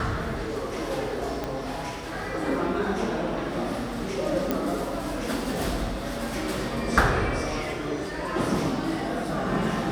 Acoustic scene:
cafe